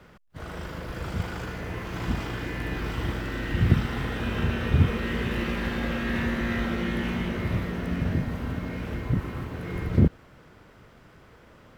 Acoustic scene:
residential area